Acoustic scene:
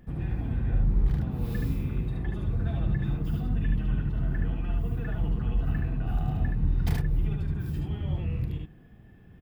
car